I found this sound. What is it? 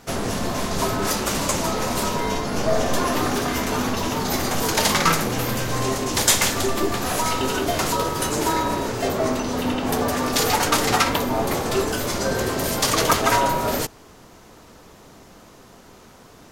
Casino ambiance, Dieppe, France, some discernible english and french 01
Casino ambience, Dieppe, France, some discernible English and French.